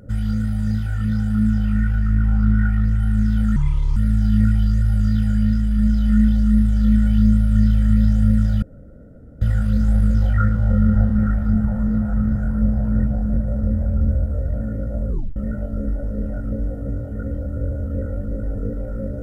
spirit of the flame
This is overlayed and depitched white noise with several choruses and flanges. Around the middle of the file the flanges are in very nice harmony and creates a very pure sound.